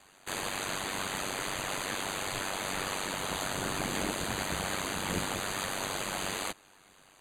Heavy Rain,
recorded with a AKG C1000S
lightning, wind, strike, storm, thunderstorm, ambience, rainstorm, heavy, field-recording, drip, thunder-storm, weather, raining, nature, water, ambient, rain, shower, rolling-thunder, thunder